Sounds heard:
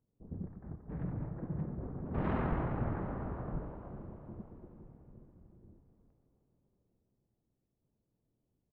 thunder, thunderstorm